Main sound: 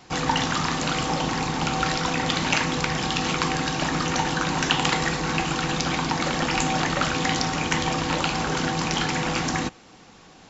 pump